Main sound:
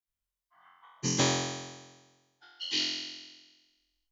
sneeze